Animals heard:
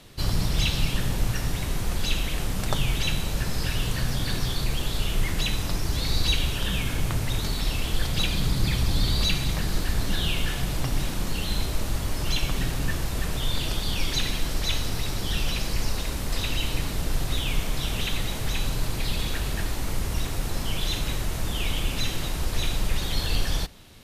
Chestnut-sided Warbler, Hermit Thrush, Mourning Warbler, Ovenbird, Pine Warbler, Red-eyed Vireo